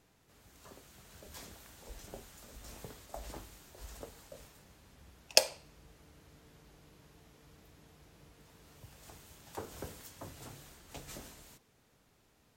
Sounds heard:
footsteps, light switch